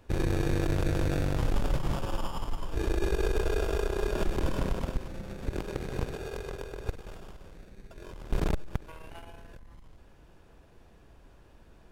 Circuit-Bent Wiggles Guitar
Noises recorded while circuit-bending a toy electronic "guitar"
bent, glitch, broken-toy, circuit-bending, wiggles, circuit-bent